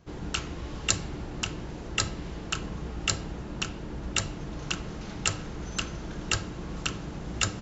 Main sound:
valve